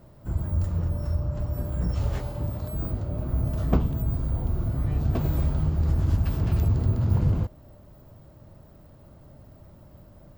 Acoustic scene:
bus